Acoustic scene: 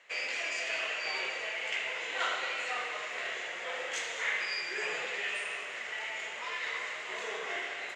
subway station